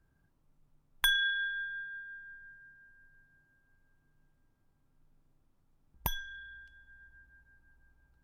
Glass ding 2
Just a glass ding. Sounds like litte bell.
Microphone AT-2020
ding, bell, ringing, glass, jing